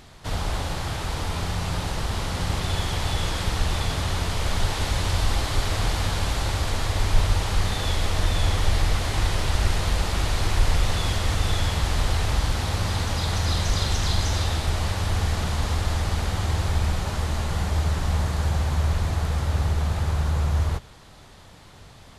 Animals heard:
Blue Jay